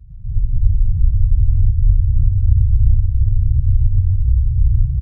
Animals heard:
Black-and-white Warbler, Hermit Thrush, Ovenbird, Red-eyed Vireo